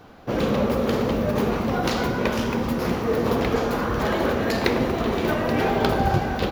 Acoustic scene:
subway station